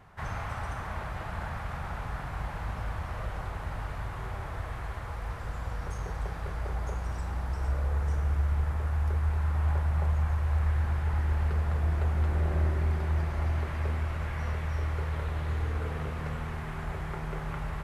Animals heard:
Downy Woodpecker